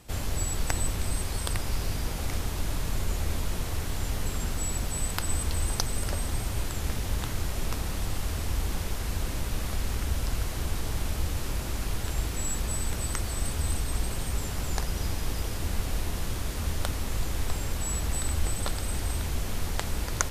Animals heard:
Golden-crowned Kinglet, Yellow-rumped Warbler